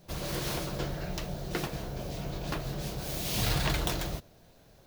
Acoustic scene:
elevator